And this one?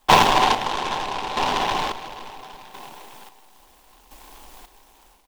Synthetic tennis ball hit, backhand, performed by the player.